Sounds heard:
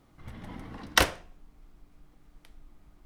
drawer open or close, domestic sounds and home sounds